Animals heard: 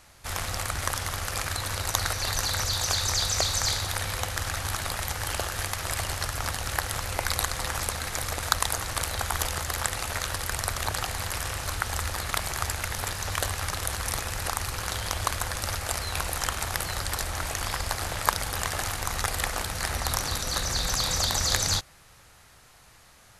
Gray Catbird, Ovenbird